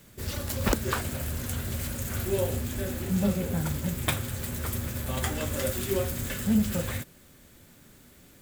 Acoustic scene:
restaurant